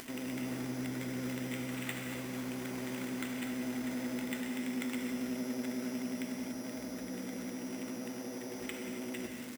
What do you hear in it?
001 bicycle,aeroplane,road
With a bike, the aircraft flying in the background.